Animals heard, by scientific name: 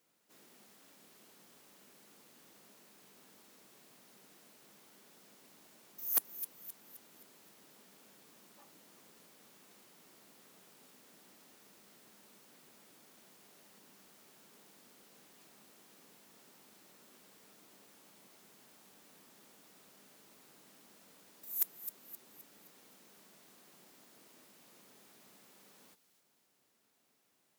Poecilimon pseudornatus